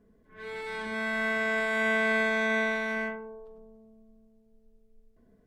Cello - A3 - other
Part of the Good-sounds dataset of monophonic instrumental sounds.
instrument::cello
note::A
octave::3
midi note::45
good-sounds-id::452
dynamic_level::mf
Recorded for experimental purposes